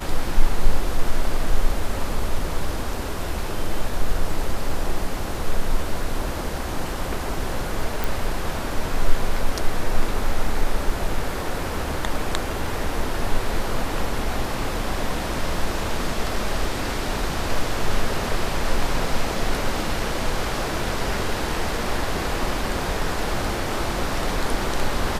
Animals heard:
Hermit Thrush